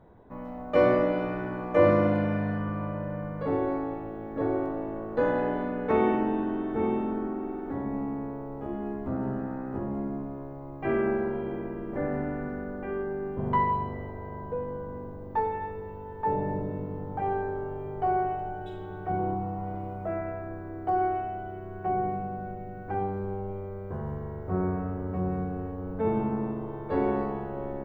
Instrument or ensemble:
solo piano